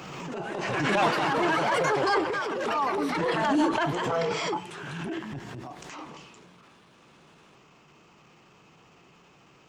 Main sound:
laughter